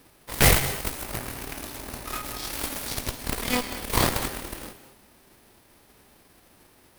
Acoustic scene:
elevator